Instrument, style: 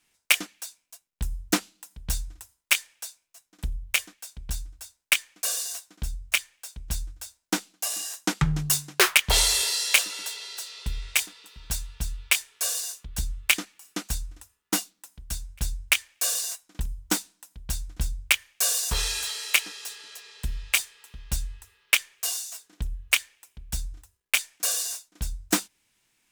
drum kit, funk